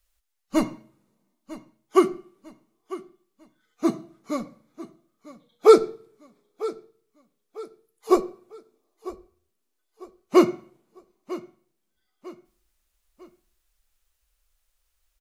Various vocal grunts of a male fighting, punching or kicking. Could be also used for other sports, or as an effort sound.
Just giving back to the community :)